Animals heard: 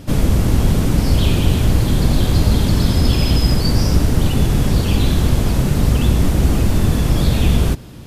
Black-throated Green Warbler, Ovenbird, Red-eyed Vireo